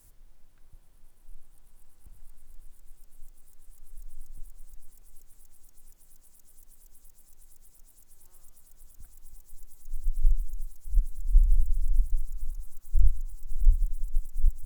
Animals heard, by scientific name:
Chorthippus apricarius